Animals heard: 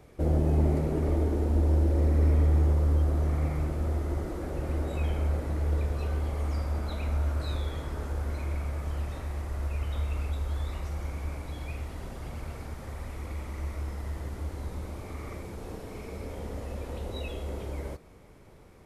Gray Catbird